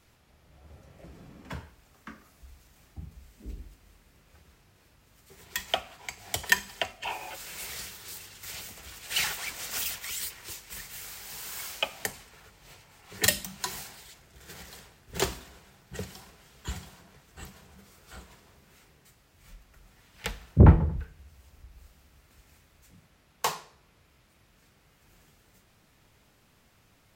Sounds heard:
light switch, wardrobe drawer open close